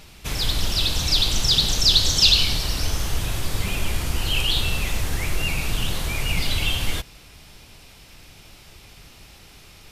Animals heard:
Black-throated Blue Warbler, Ovenbird, Red-eyed Vireo, Rose-breasted Grosbeak